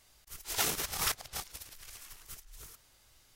foil being crumbled
MTC500-M002-s13foil, awayrewind, crumblereverseswoosh